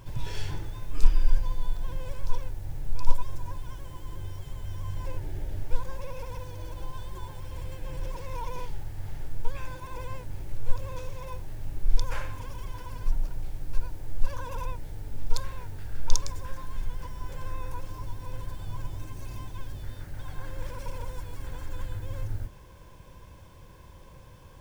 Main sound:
mosquito